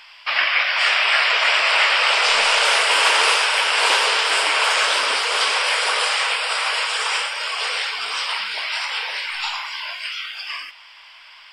empty-toilet-cistern
Empty the toilet cister. Water sound.
cadena, empty